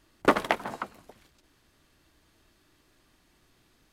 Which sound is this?
Slightly jumping on a pile of wooden rubble.
event, jump, pile, rubble, short, wood, wooden